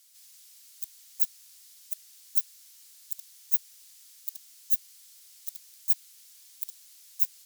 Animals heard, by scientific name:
Phaneroptera falcata